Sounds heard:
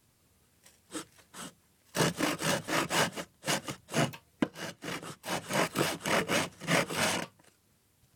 sawing, tools